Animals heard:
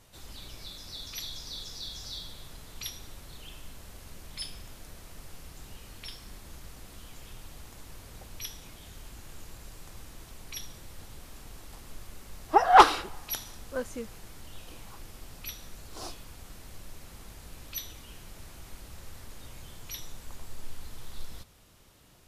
Blackburnian Warbler, Hairy Woodpecker, Ovenbird, Red-eyed Vireo